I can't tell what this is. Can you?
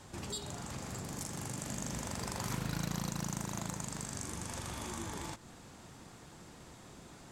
street busy scooters, people, Ouagadougou, Burkina Faso, Africa
Africa, busy, mopeds, people, scooters, street